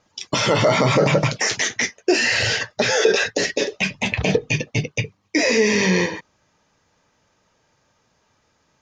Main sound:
laughter